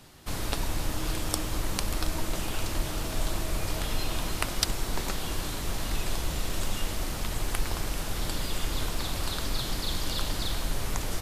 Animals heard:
Black-capped Chickadee, Hermit Thrush, Ovenbird